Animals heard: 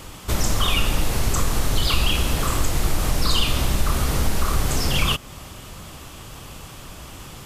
Red-eyed Vireo, Unknown Mammal